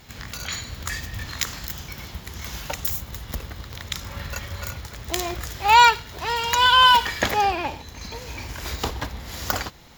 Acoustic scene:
park